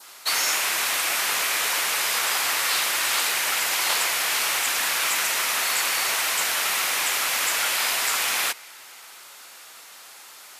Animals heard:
Black-throated Green Warbler